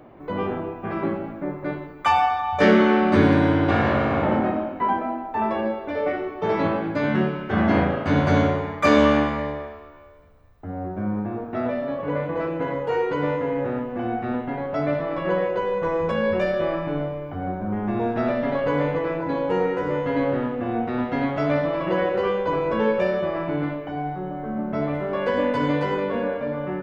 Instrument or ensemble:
solo piano